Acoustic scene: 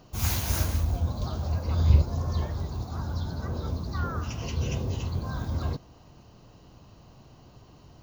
park